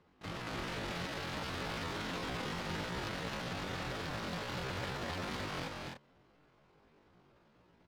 field in september
This recording was cut short of someone phoning me on my mobile.
I had placed the Olympus LS-10 recorder underneath a popular tree near a field and a river.
summer, field-recording, wind